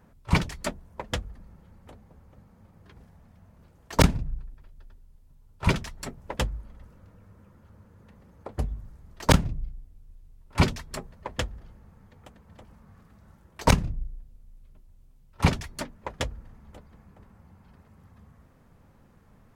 Clip featuring a Mercedes-Benz 190E-16V driver's door being opened and closed. Recorded with a Rode NT1a in the passenger seat, where a listener's head would be.
benz, dyno, door, dynamometer, vehicle, slam, vroom, car, engine, mercedes